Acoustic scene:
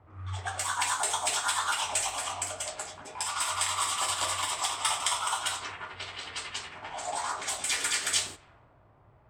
restroom